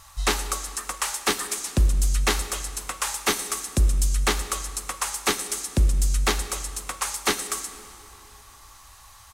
Created in Hydrogen and Korg Microsampler with samples from my personal and original library.Edit on Audacity.
beat, bpm, dance, drums, edm, fills, free, groove, hydrogen, kick, korg, library, loop, pack, pattern, sample